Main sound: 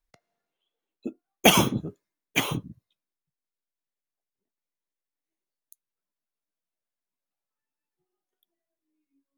cough